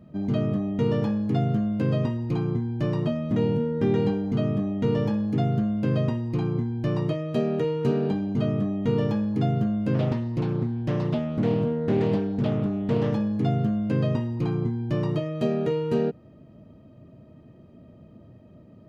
Guitar with pieno melody
a chord Melody made with FL Studio starting in G major and ends in E flat
Tempo 238 BPM
using a guitar and the piano to repeat the same chords in a different way but following the melody.
enjoy.